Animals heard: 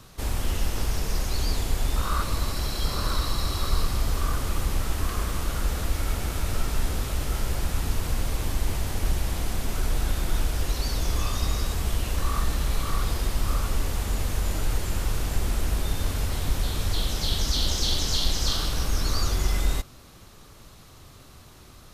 Black-throated Blue Warbler, Blackburnian Warbler, Common Raven, Eastern Wood pewee, Hermit Thrush, Northern Parula, Ovenbird, Pine Warbler